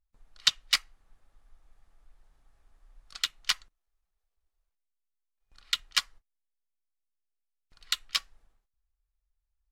A hole puncher punches holes.
punching, punch, puncher, hole, office